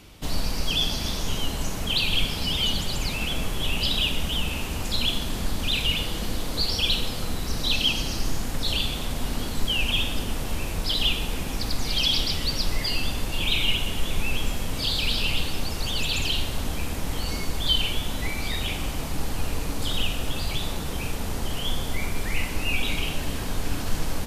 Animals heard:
Black-throated Blue Warbler, Canada Warbler, Chestnut-sided Warbler, Eastern Wood pewee, Red-eyed Vireo